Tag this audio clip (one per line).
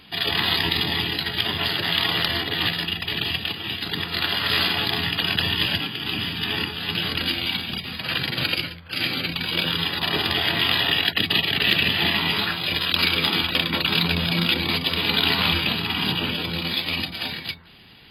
grinding
scrape
plastic-tube